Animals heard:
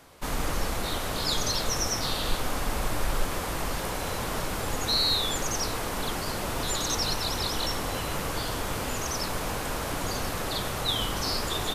Dusky Flycatcher, Fox Sparrow, Mountain Chickadee, Western Wood-Pewee